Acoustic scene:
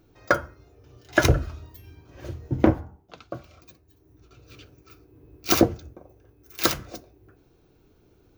kitchen